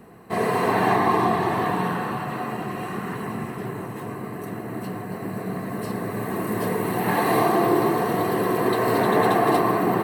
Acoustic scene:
street